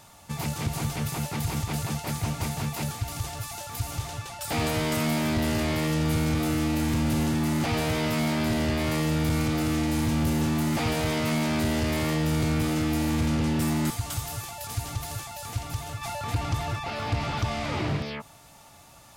Metal Mix
A mix of sounds created by: ax-grinder, deathtomayo, and andreangelo edited by me with Audacity.